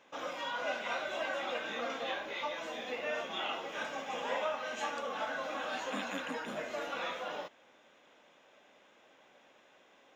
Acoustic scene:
restaurant